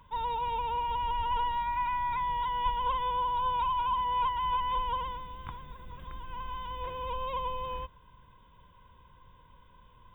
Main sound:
mosquito